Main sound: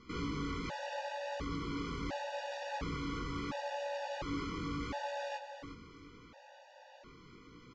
fan